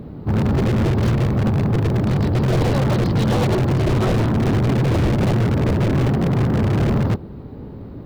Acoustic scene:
car